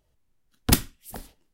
Book Drop - 4
Dropping a book
slam, closing, magazine, paper, close, drop, library, impact, bang, crash, newspaper, reading, thud, book, read